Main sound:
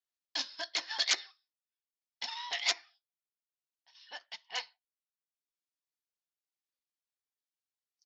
cough